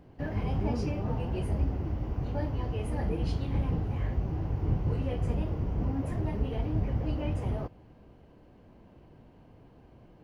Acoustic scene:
subway